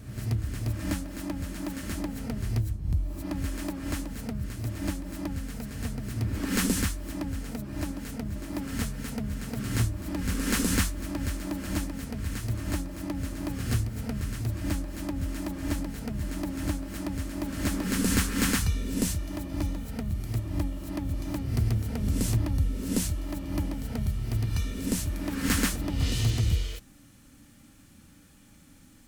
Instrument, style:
drum kit, latin